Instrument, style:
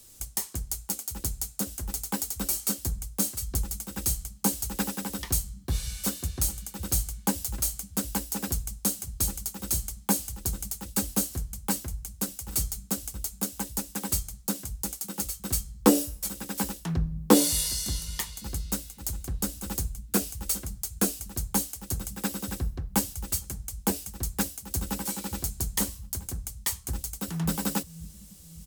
drum kit, dance